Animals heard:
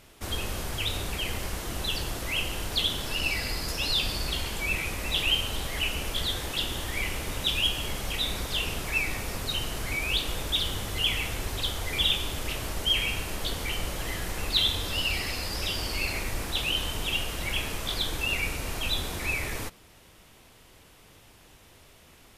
Black-headed Grosbeak, Orange-crowned Warbler